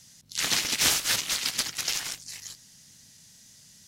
delphis FOLIE 3
Selfmade record sounds @ Home and edit with WaveLab6
crisp, crunch, fx, paper